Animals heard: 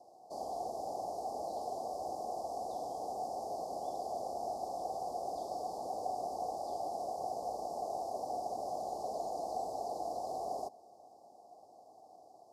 Blue-headed Vireo, Golden-crowned Kinglet, Ovenbird, Red-eyed Vireo, Wood Thrush